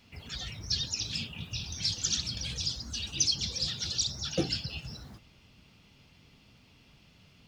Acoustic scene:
park